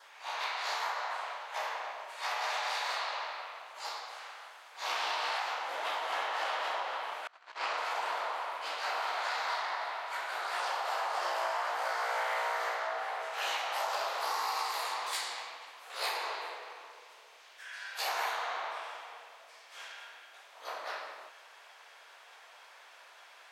2016-11-17 horrible sound
Just an obnoxious construction sound in my apartment building. Recorded in the tile hallway with the perspective getting a little bit closer over the course of a minute. Recorded using internal mics of a Tascam DR-44WL. Edited in Samplitude.
buffer, grinder, spaceship